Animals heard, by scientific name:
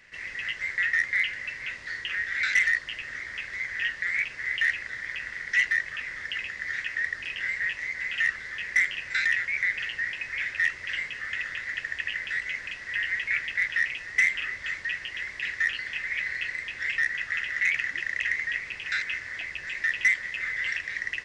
Boana bischoffi, Boana leptolineata, Leptodactylus latrans, Sphaenorhynchus surdus